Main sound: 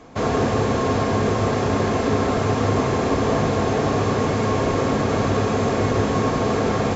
fan